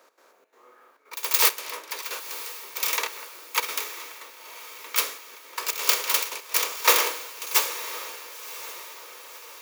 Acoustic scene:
kitchen